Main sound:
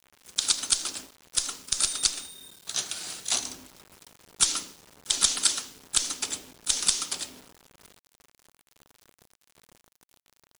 bell